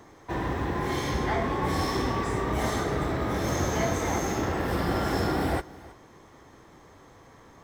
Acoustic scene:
subway